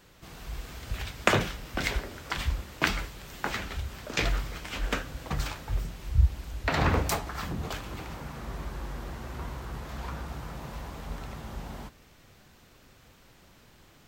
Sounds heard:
footsteps, window open close